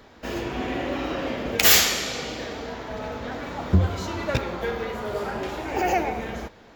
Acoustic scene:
crowded indoor